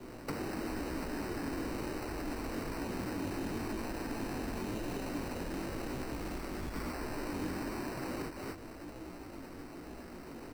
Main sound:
waves